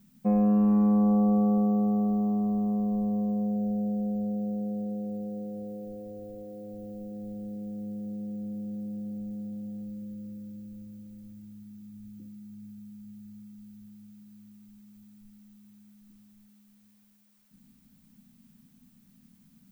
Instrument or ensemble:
folk harp